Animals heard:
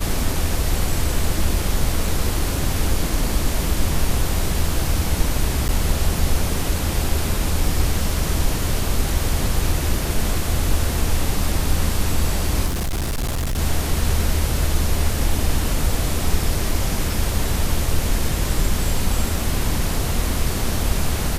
Golden-crowned Kinglet